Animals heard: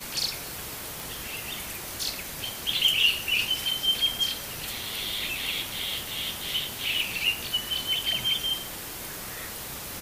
Common Bulbul, Sulphur-breasted Bushshrike